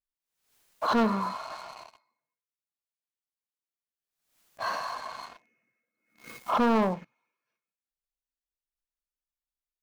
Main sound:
sigh